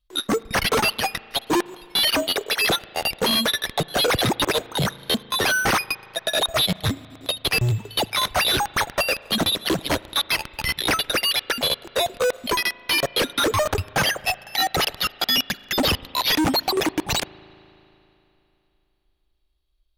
speak and math on craaaaack
a, ass, bent, crack, glitch, into, math, mean, noise, serious, shredding, speak